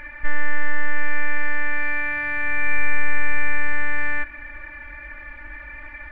Multisamples created with subsynth using square and triangle waveform.
multisample, square, synth, triangle